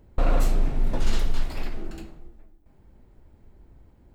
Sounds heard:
bus, motor vehicle (road), engine, vehicle